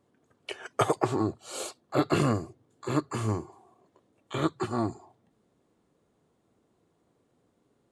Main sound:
throat clearing